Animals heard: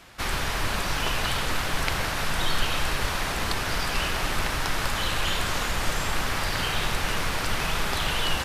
Blackburnian Warbler, Red-eyed Vireo, Scarlet Tanager